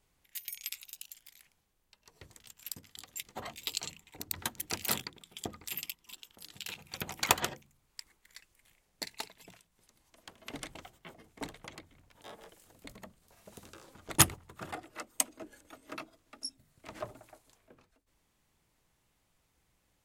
Locked Door
Recoreded with Zoom H6 XY Mic. Edited in Pro Tools.
Opening a doorlock with keys.
door, opening, keys, noise, lock, wooden